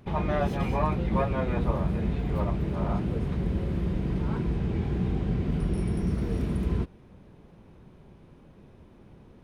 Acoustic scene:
subway